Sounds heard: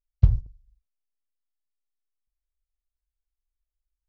bass drum, drum, percussion, musical instrument, music